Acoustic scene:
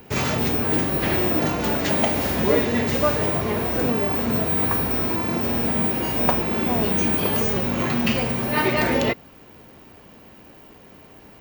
cafe